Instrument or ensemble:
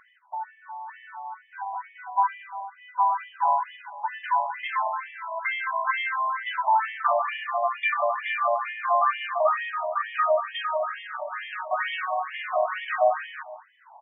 solo piano